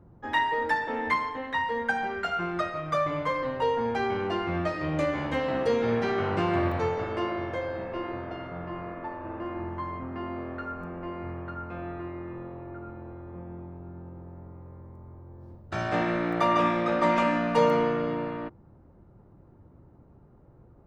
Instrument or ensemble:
solo piano